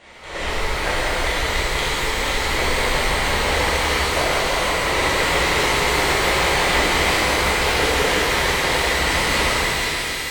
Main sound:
stream or river